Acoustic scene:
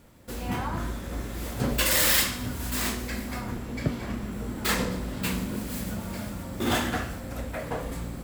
cafe